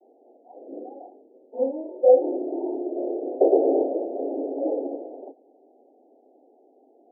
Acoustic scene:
elevator